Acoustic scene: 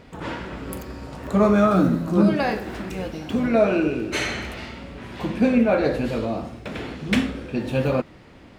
restaurant